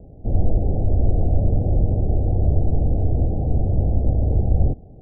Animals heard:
Black-and-white Warbler, Hermit Thrush, Ovenbird, Red-eyed Vireo